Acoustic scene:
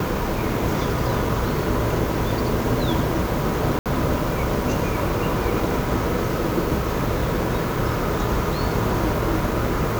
park